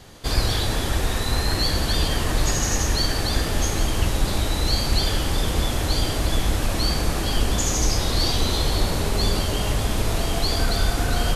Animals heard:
American Crow, American Goldfinch, Black-capped Chickadee, Eastern Wood-Pewee, Pileated Woodpecker